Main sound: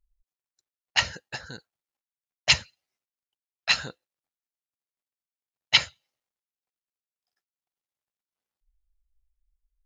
cough